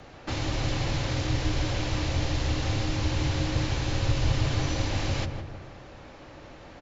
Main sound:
fan